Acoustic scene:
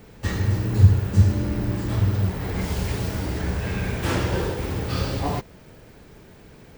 cafe